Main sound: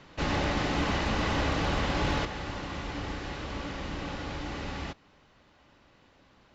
fan